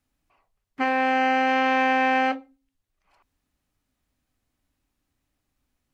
Sax Baritone - C3
Part of the Good-sounds dataset of monophonic instrumental sounds.
instrument::sax_baritone
note::C
octave::3
midi note::36
good-sounds-id::5263
baritone, C3, good-sounds